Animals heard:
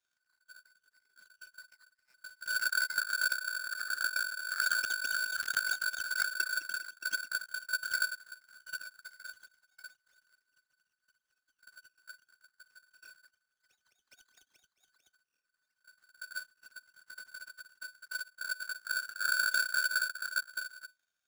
Chinese Hwamei, Eurasian Skylark, Hawaii Amakihi